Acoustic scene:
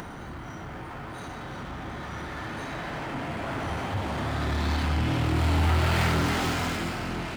street